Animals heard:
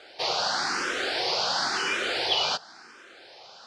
American Robin